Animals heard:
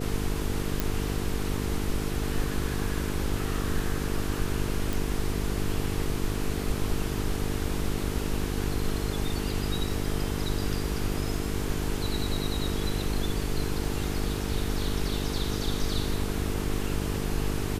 American Crow, Ovenbird, Winter Wren